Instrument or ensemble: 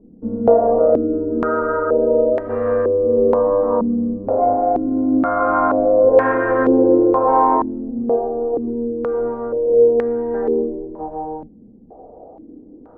wind octet